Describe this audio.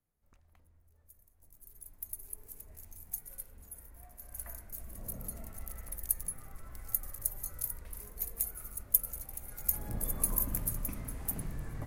mySound AMSP 09
Sounds from objects that are beloved to the participant pupils at the Ausiàs March school, Barcelona. The source of the sounds has to be guessed.